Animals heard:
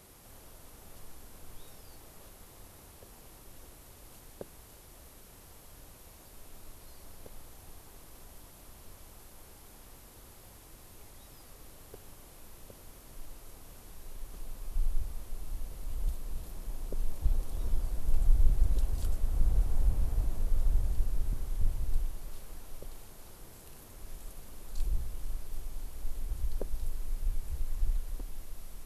Hawaii Amakihi